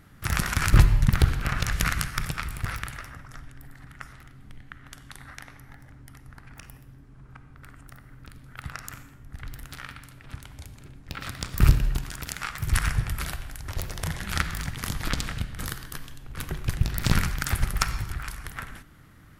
Rocks Crumbling from room or cave
This is a sound to emulate cracks on a wall as they happen or rocks falling off a cave or earthquake aftermath.
Simply by holding my Olympus ws600 against a lamp with beeds and crumbling hard plastic on the other then I uploaded the file to audicity and added the Gverb effect to make it sound from a short distance and converted the file to mono as well :)